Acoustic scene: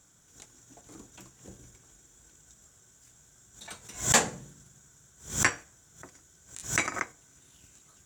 kitchen